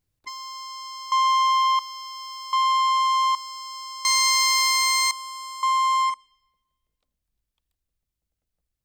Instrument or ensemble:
accordion